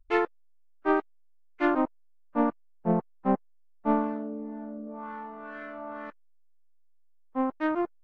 Poly-8 D Phrygian 120
120bpm, D, loop, Phrygian, synth